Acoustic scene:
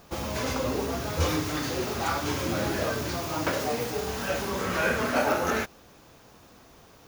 restaurant